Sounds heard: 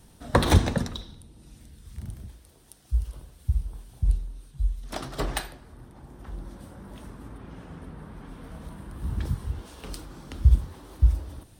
footsteps, window open close